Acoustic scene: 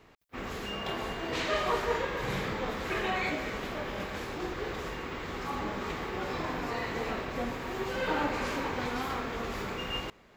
subway station